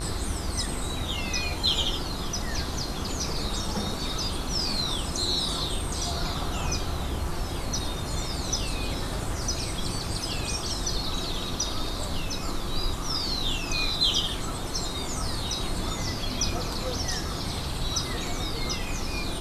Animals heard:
Golden-faced Tyrannulet, House Wren, Rufous-collared Sparrow